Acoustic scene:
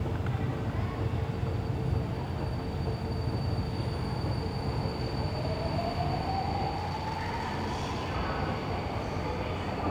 subway station